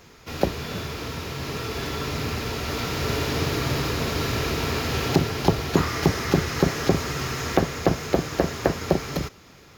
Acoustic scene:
kitchen